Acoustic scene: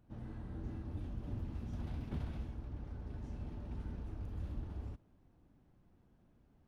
bus